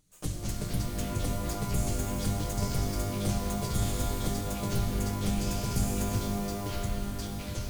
vdj italo beat
Italo Beat mixed by Troy on Virtual DJ
beat, drum